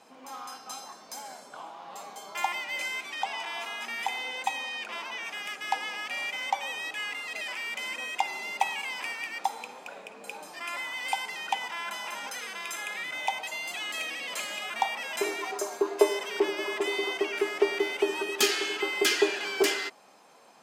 Chinese Traditional Ritual 1
Stereo recording of some ritual music using chinese musical instruments. A traditional Chinese ritual had been performed in the public open area of a housing estate. Chinese musical instruments and human voices were used. They prayed to a Monkey God for keeping them safe. Elderly were chatting and watching the ritual. Recorded on an iPod Touch 2nd generation using Retro Recorder with Alesis ProTrack.
traditional, hong-kong, ritual, chinese